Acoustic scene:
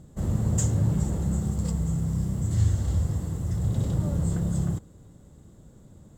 bus